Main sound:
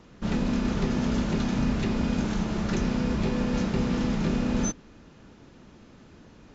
slide rail